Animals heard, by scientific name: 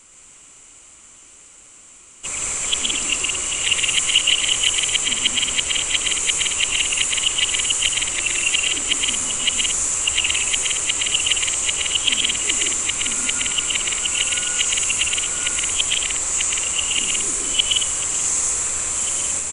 Leptodactylus latrans, Sphaenorhynchus surdus